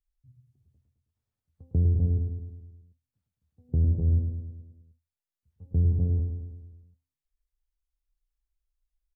Dark loops 100 bass wet version 2 60 bpm
This sound can be combined with other sounds in the pack. Otherwise, it is well usable up to 60 bpm.
60, 60bpm, bass, bpm, dark, loop, loops, piano